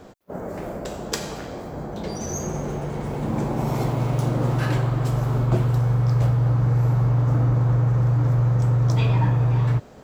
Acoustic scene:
elevator